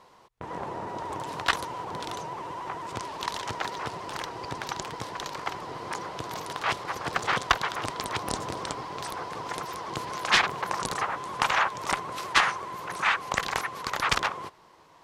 Tape FastForward
Sound of c-tape played while rewind.
c-tape, fast-foward, casette, tape